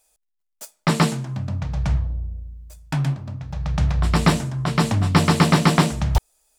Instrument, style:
drum kit, rock